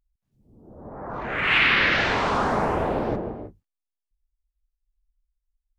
a user interface sound for a game
click, videogam, swish, game, swoosh, woosh, user-interface